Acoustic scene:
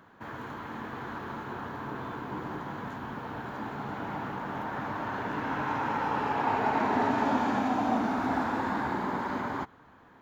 street